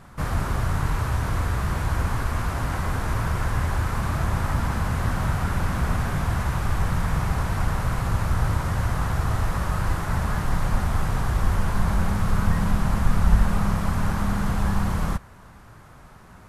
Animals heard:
Canada Goose